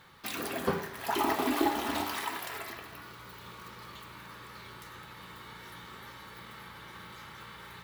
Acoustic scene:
restroom